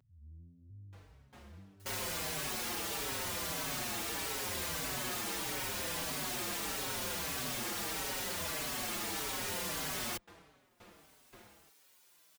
Hungry As a Lion
My poor tummy won't stop grumbling! Oooooouuugh! I need food! My stomach really needs it now, and it has been 235 hours now. But I decided to wait a while longer. I don't know how long I'm going to take this starving moment, but my angry stomach is getting more hungrier as a lion!
belly, borborygmi, borborygmus, females, growl, growling, growls, grumble, grumbles, grumbling, humans, hungry, moan, moaning, moans, recording, roar, roaring, roars, rumble, rumbles, rumbling, sound, soundeffect, sounds, starvation, starving, stomach, tummy